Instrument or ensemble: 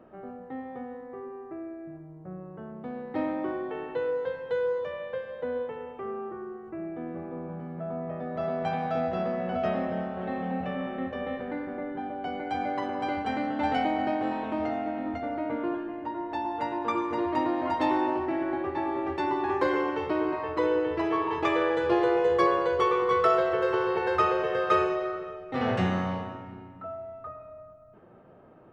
solo piano